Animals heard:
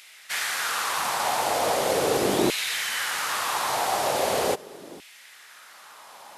Eastern Wood-Pewee